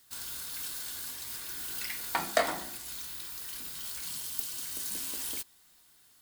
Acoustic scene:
restroom